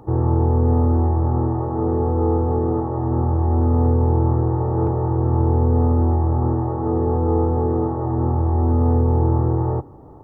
s piano fours pad loop
Should be almost seamless.
loop, pad, piano, synth